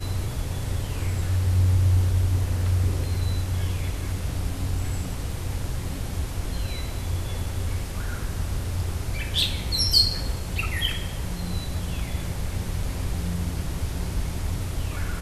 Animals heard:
Black-capped Chickadee, Gray Catbird, Red-bellied Woodpecker